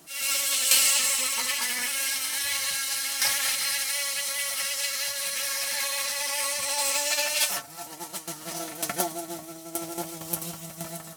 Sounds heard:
insect, wild animals, animal